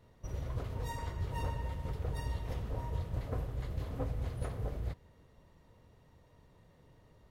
A close up recording of the escalator at Nation RER station in Paris. Very squeaky at the beginning, turning into a nice rumble.